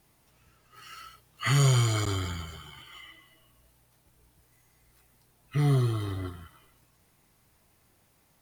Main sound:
sigh